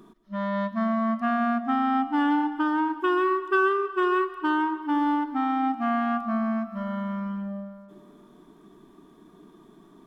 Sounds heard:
wind instrument and woodwind instrument, musical instrument, music